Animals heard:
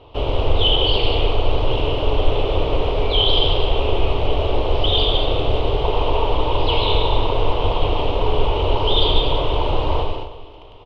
Blue-headed Vireo, Yellow-bellied Sapsucker